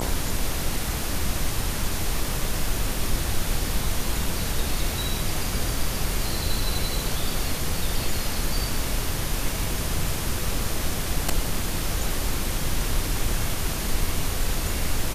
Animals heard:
Winter Wren